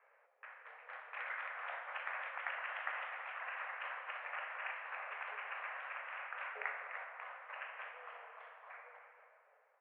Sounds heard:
applause, human group actions